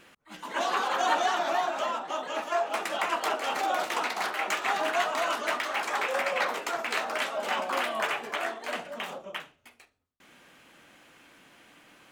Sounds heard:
applause, human group actions